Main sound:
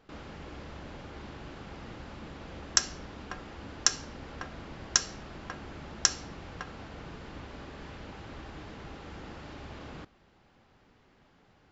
valve